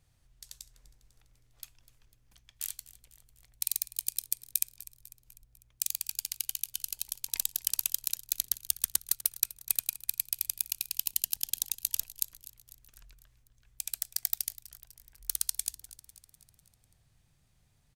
Ratchet being handled, recorded with a neumann tlm103
metal, sound, studio